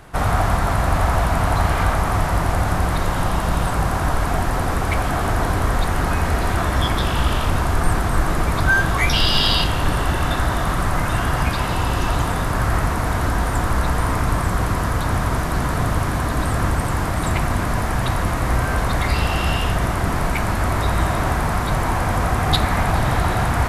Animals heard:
Red-winged Blackbird, Tufted Titmouse, unidentified bird